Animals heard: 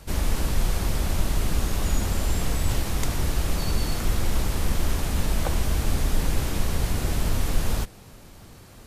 Black-throated Green Warbler, Golden-crowned Kinglet